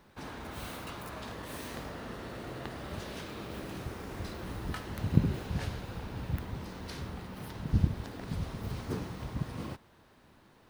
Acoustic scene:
residential area